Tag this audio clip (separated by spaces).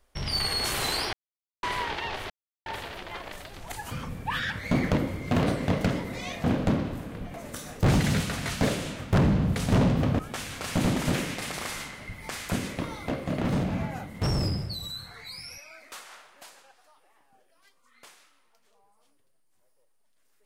audiovisual leticia trilha haikai paisagem sonora